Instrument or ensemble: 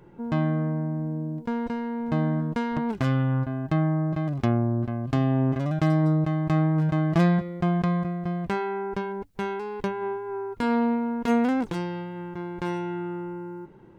acoustic guitar